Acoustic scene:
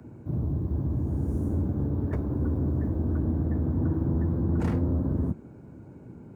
car